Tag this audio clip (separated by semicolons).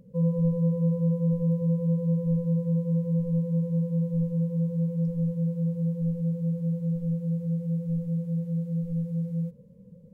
bell; bowl; brass; bronze; chime; clang; ding; drone; gong; harmonic; hit; meditation; metal; metallic; percussion; ring; singing-bowl; strike; tibetan; tibetan-bowl; ting